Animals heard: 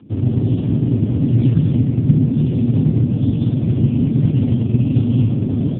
Red-eyed Vireo, Wood Thrush